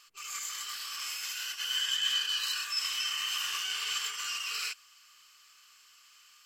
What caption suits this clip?
Fork scraping metal sound, like nails scraping sound